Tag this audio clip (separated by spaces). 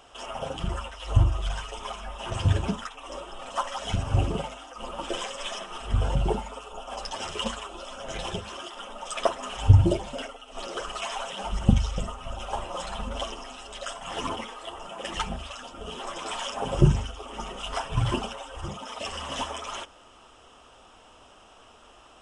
ambient field-recording movie-sound pipe sound-effect water water-spring water-tank